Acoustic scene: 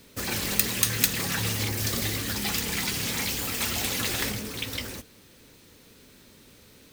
kitchen